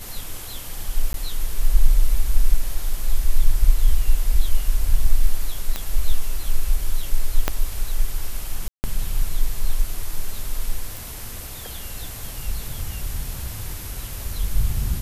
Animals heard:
American Pipit, Gray-crowned Rosy-Finch, Rock Wren